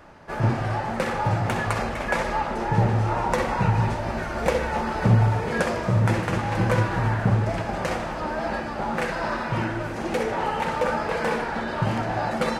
2015 04 21 Manifestation Sans Papiers Bd Magenta fenêtre rue
Manifestation de sans-papiers à Paris, Bd Magenta, le 21 mars 2015, 17h, pris depuis une fenêtre donnant sur le boulevard au 6ème étage.
Demonstration in Paris, France, Bd Magenta, near Gare du Nord. Recorded with Edirol R-09HR from a window located at the 7th floor over the boulevard.
ambience, demonstration, field-recording, france, paris, people, protest, sans-papiers, street